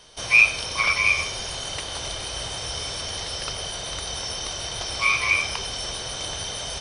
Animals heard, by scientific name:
Boana albomarginata